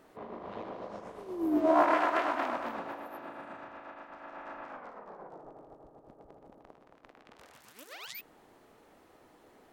ESERBEZE Granular scape 36
16.This sample is part of the "ESERBEZE Granular scape pack 3" sample pack. 4 minutes of weird granular space ambiance. Wonderful weirdness.